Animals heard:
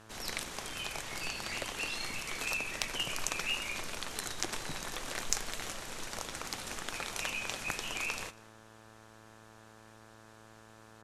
Red-billed Leiothrix